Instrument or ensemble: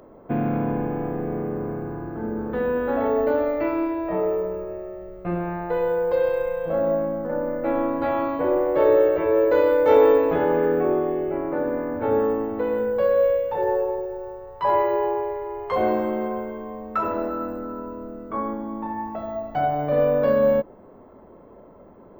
solo piano